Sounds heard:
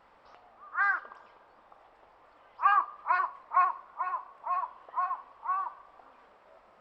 crow, bird, wild animals, animal